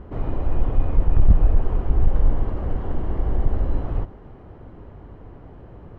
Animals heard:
Tufted Titmouse